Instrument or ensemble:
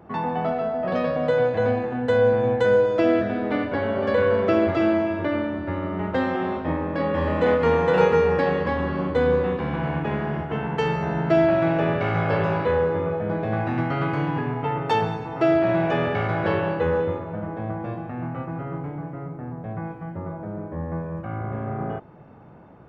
solo piano